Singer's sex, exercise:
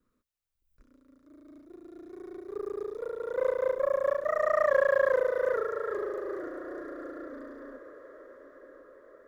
female, scales